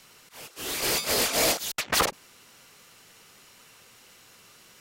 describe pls
an angry synthesized dog and cat going at it.
TwEak the Mods
glitch, bass, synth, beats, acid, leftfield